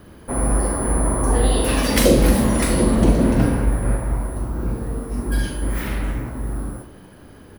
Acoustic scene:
elevator